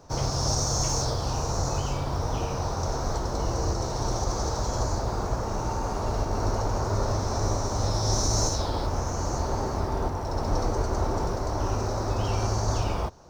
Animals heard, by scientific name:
Magicicada cassini